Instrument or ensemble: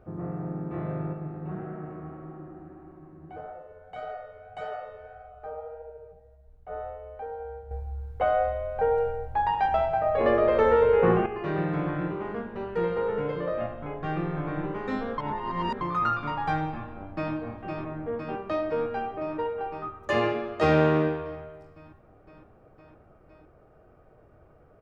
solo piano